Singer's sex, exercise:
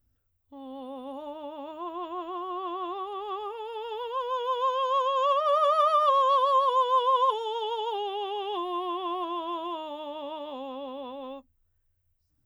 female, scales